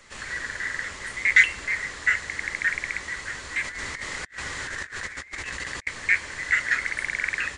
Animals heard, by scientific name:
Boana bischoffi, Sphaenorhynchus surdus